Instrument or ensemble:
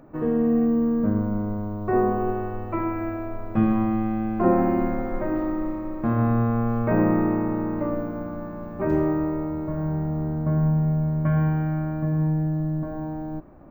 solo piano